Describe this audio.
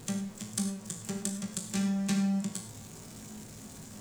Sympatheque Guit B 5
jazz, music, jazzy
jazz, jazzy, music